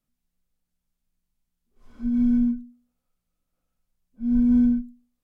Blowing on the mouth of a Mich Ultra organic beer bottle. The last several unfortunately include my breathing into the mic.
beer, blow, glass